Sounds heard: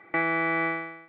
piano, keyboard (musical), musical instrument, music